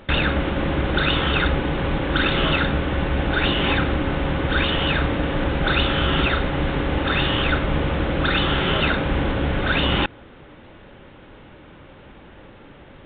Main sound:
slide rail